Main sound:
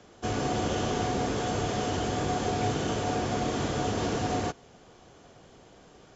fan